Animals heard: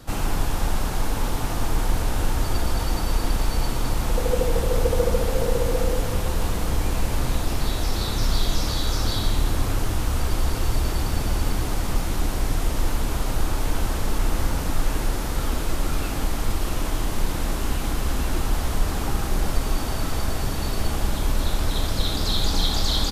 Dark-eyed Junco, Ovenbird, Pileated Woodpecker